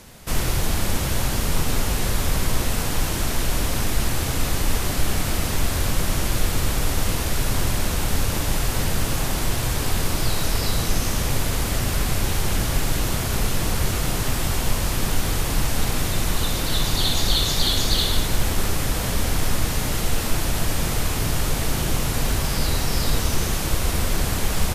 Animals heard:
Black-throated Blue Warbler, Ovenbird